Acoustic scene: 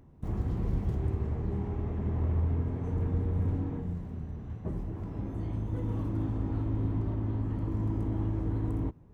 bus